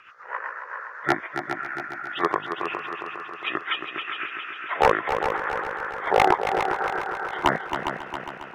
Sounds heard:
speech synthesizer, speech, human voice